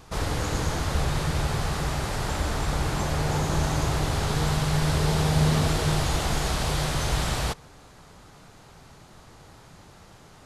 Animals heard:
Black-capped Chickadee